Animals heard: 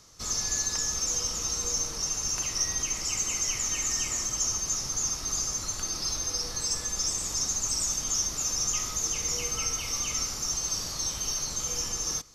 Black-faced Antthrush, Cinereous Tinamou, Gray-fronted Dove, Undulated Tinamou, White-winged Becard